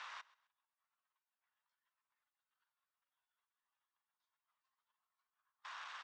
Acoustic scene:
residential area